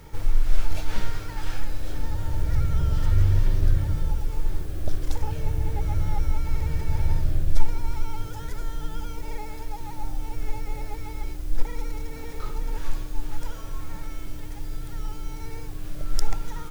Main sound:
mosquito